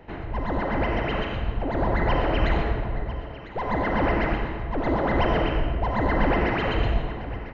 Heavily processed VST synth sound using various filters, reverbs and phasers.